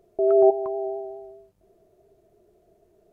Prog RiseOco C
Programmed into Casio CT 1000p Vintage Synth
1000p, Casio, CT, Synth, Vintage